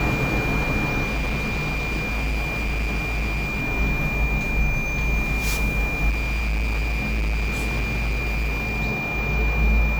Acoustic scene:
street